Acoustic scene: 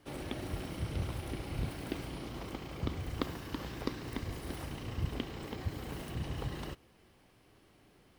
residential area